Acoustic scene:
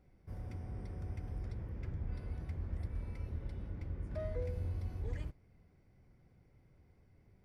car